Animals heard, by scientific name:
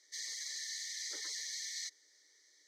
Psaltoda claripennis